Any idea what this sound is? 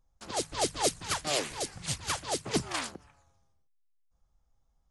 Bullet Fly Bys
fly, action, bys, scary, blood, war, bullet, shot, gun, fight